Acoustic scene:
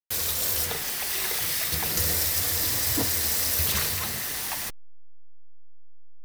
kitchen